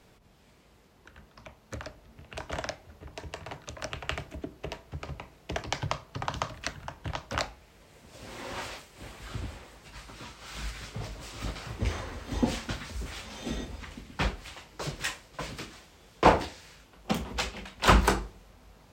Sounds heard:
footsteps, keyboard typing, window open close